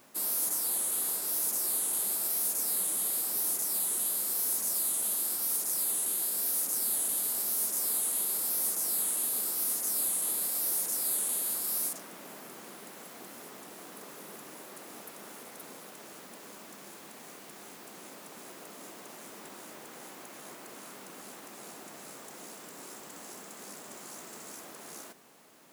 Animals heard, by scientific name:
Stenobothrus lineatus